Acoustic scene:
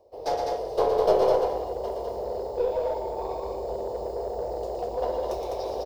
elevator